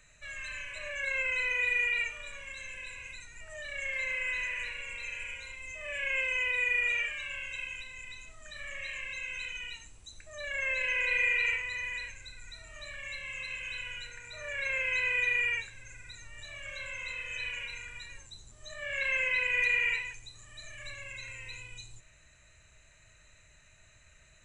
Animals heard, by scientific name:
Physalaemus albonotatus